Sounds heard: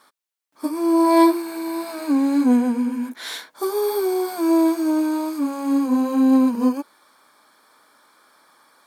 female singing, singing, human voice